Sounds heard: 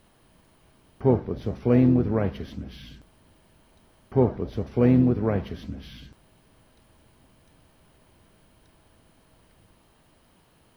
speech, human voice